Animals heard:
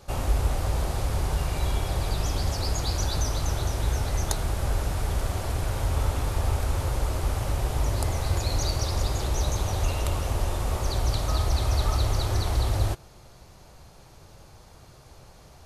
American Goldfinch, Swamp Sparrow